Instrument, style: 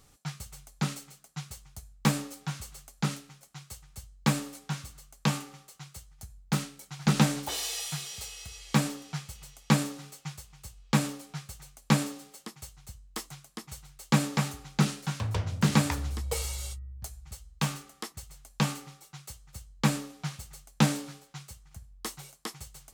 drum kit, latin